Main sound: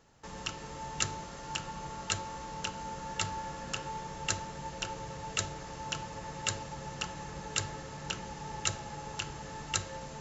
valve